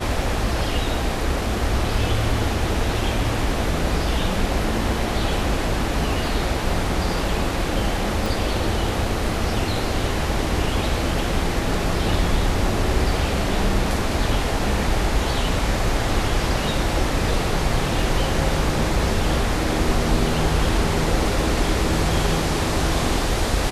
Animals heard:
Red-eyed Vireo